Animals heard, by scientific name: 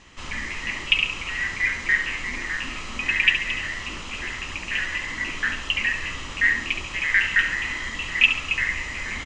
Boana bischoffi, Leptodactylus latrans, Sphaenorhynchus surdus